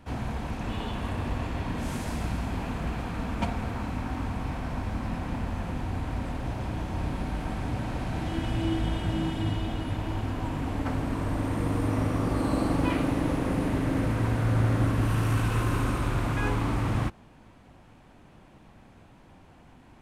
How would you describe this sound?
Calle Killa
Sunday quiet morning in the city of Barranquilla, Colombia. Mañana de domingo tranquila en Barranquilla, Colombia
Street, field-recording, Barranquilla, City-hum, Calle